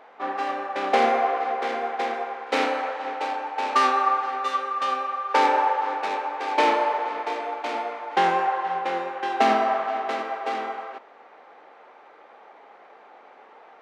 Back, Ground, Maj
Tape-fodder, mangled atmospherics, musical.
misaligned, musical, snippet, tape-fodder, warbled